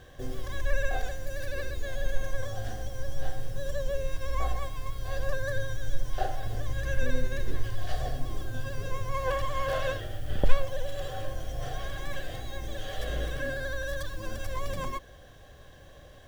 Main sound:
mosquito